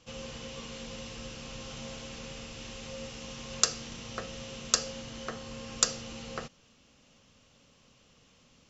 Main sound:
valve